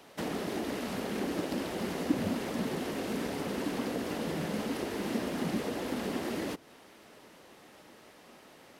Streem, creek, close (3 of 3)
creek, flow, flowing, liquid, nature, river, streem, water